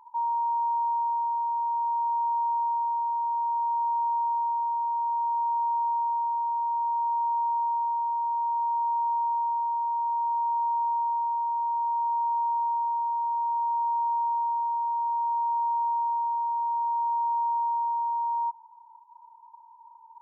936Hz Solfeggio Frequency - Pure Sine Wave - 3D Spin
May be someone will find it useful as part of their creative work :)
om, tibet, chant, aum, solfeggio, tibetan, gregorian, tone, spin, 3d, yogic, hz